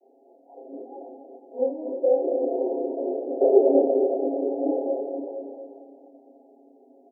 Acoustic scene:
elevator